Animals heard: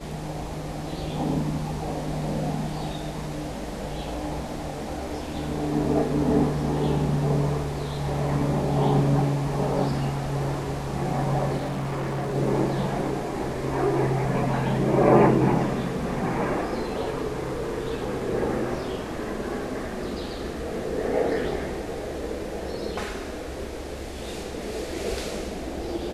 Red-eyed Vireo